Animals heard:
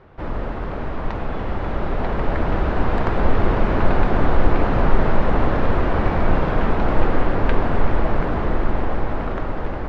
Hermit Thrush